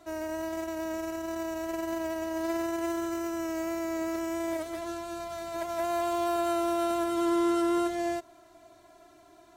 mono recording of a bee-fly. Sennheiser ME62 into iRiver H120 / grabacion de un bombílido